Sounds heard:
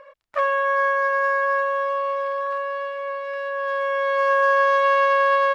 trumpet, brass instrument, musical instrument, music